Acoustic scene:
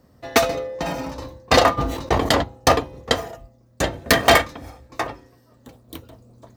kitchen